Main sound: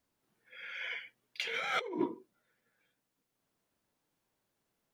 sneeze